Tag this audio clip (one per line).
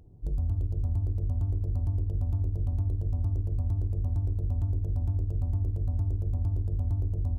roll
corpus
dance
techno
bass